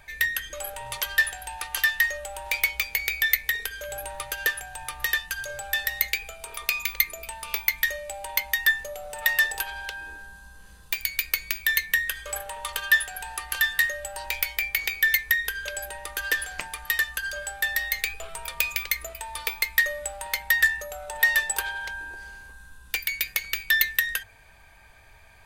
music of musicbox für elise